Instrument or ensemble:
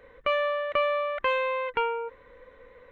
electric guitar